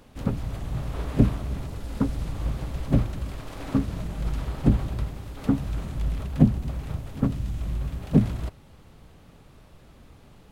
Windscreen Wipers in the Rain Loop (1)
Fully Loopable! Rain and wind with wipers on a medium speed recorded inside a car.
For the record, the car is a Hyundai Getz hatchback.
The audio is in stereo.